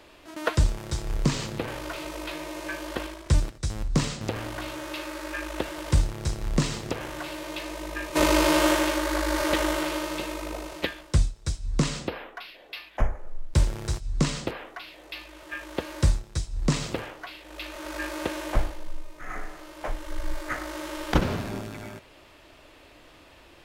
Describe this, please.
Noisy Max 4
Some lovely crunchy noise, made with Max
max, maxmsp, msp